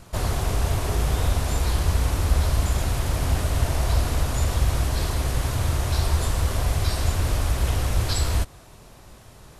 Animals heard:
Red-winged Blackbird